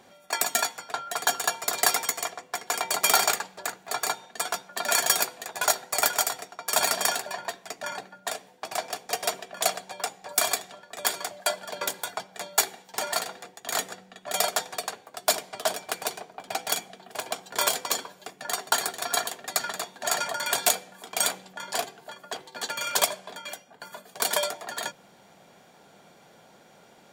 Metal pot, rattle on stove top
metal pot rattling on a stove top
pan, rattle, top, Kitchen, stovetop, pot, metal, stove, shake, cooking